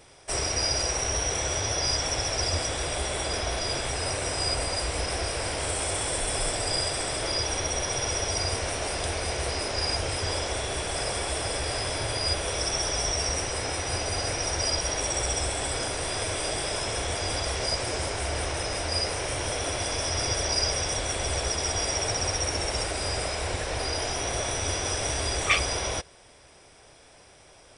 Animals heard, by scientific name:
Boana albomarginata